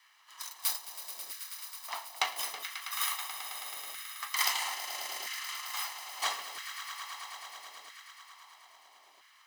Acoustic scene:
kitchen